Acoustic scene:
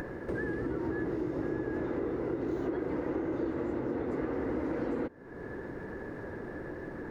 subway